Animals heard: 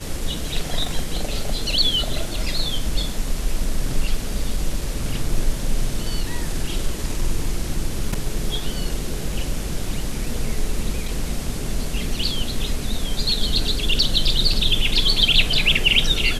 Chinese Hwamei, Hawaii Amakihi, House Finch